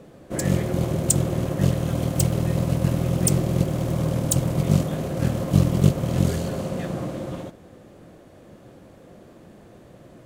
Here's a very short recording of a hummingbird visiting my bird feeder.
ambiance, ambience, bird, birds, buzzing, field-recording, flying, hummingbird, nature, nature-sounds, outdoors, spring